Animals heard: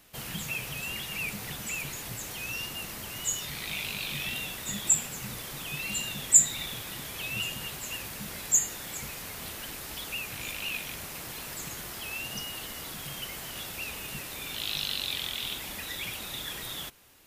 Mariqua Sunbird, Yellow-breasted Apalis